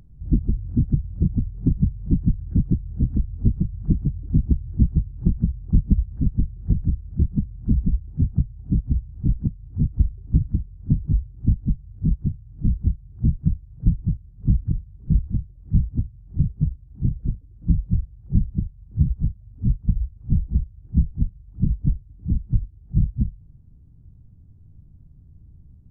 Heart beat.Fright.The increase and decrease in heart rate(6lrs)
The sound of a pulsating heart muscle or heart, with an increase and decrease in the intensity of the pulse, as with sudden stress. With concomitant blood pressure murmur. Created artificially. Hope this will be helpful to you. Enjoy it!
Please, share links to your work where this sound was used.
Note: audio quality is always better when downloaded.
afraid, beat, blood, body, cinematic, contractions, dramatic, fear, fright, heart, heart-beat, heartbeat, horror, human, loop, noise, palpitation, pulse, pump, pumping, regular, rhythm, scary, sounddesign, stethoscope, stress, thriller, thump, video